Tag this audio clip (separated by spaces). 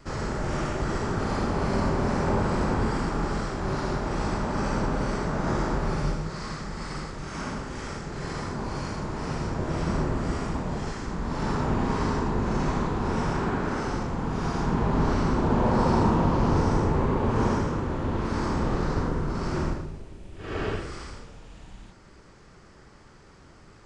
scrape bike rubber-scratch reaper processed-sound tire abelton s-layer spinning SD702